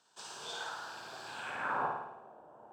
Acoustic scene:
residential area